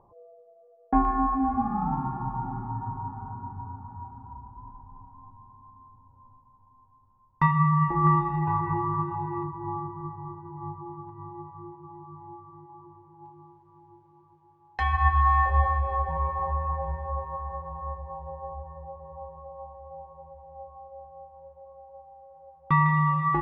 This sound was generated in Camel Audio's Alchemy (software synthesizer) using granular synthesis of a sample of a ceramic bowl being struck. The resulting sample was recorded live in Apple's Logic (DAW) using a keyboard controller and processed in BIAS Peak (sample editor).